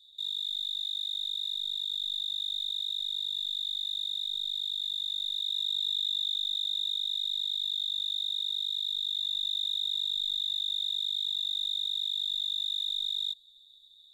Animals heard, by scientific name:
Oecanthus dulcisonans